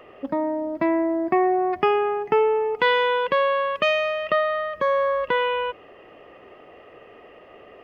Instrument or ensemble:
electric guitar